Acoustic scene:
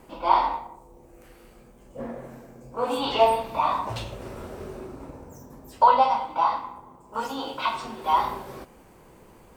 elevator